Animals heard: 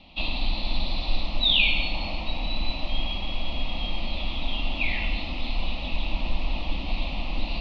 Mourning Warbler, Pine Warbler, Veery, White-throated Sparrow